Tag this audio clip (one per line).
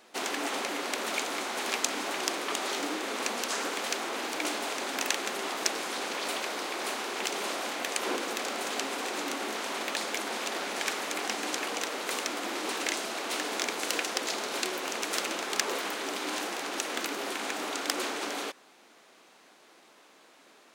city
rain
water